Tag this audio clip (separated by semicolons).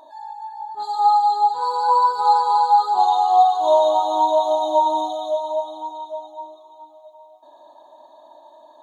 choir; chord